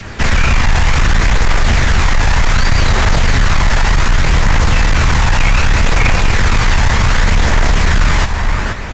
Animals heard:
American Robin, Eastern Wood pewee